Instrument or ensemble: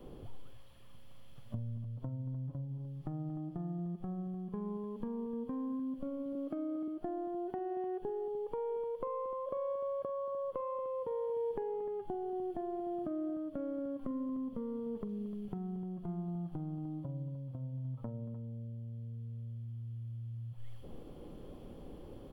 electric guitar